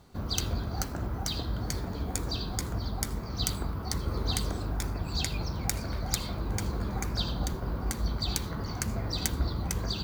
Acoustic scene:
park